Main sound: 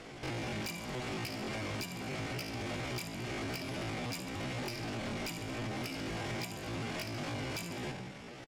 valve